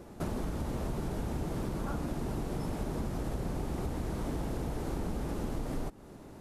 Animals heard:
Canada Goose